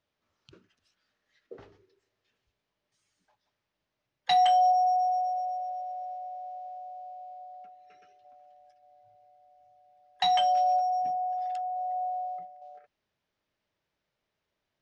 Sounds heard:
bell ringing, footsteps